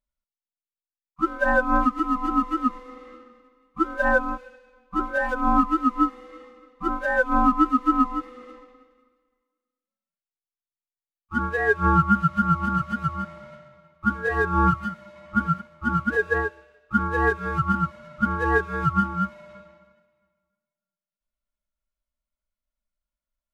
This is sort of a laugh like noise. Created using amSynth, JackRack and LV2, Laspa filters. Pretty funny sounding! LOL!
Laugh, noise, synthetic, Vocal-like, weird